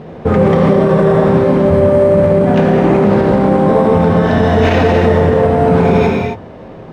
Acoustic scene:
restaurant